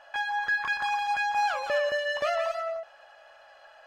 paul t high lead168bpm
high guitar lead